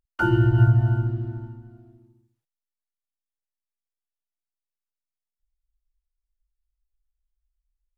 A soft sting made in Logic Pro X.
I'd love to see it!